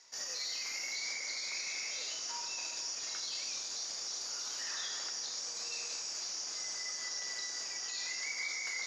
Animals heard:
Hauxwell's Thrush, Plumbeous Antbird, Rufous-fronted Antthrush